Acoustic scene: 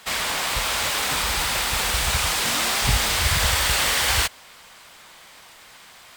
park